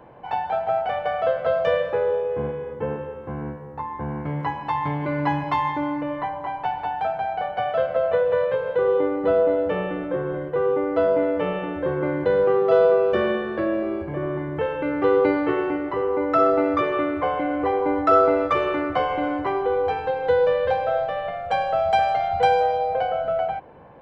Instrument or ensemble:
solo piano